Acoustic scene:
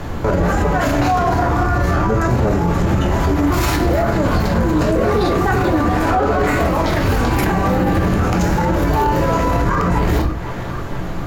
crowded indoor